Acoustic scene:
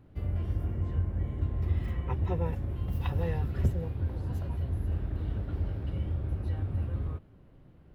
car